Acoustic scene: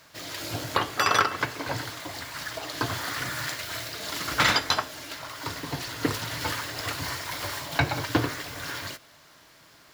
kitchen